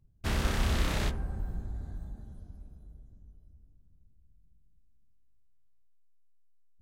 Cinematic Rise-and-Hit 04
Cinematic Rise-and-Hit sound.
cinematic, rise-and-hit